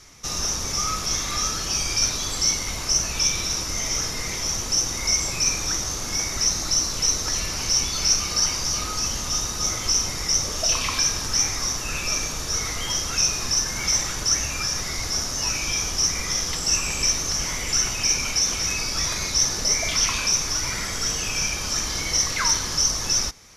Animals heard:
Chestnut-winged Foliage-gleaner, Hauxwell's Thrush, Russet-backed Oropendola, Undulated Tinamou, White-winged Becard, unidentified bird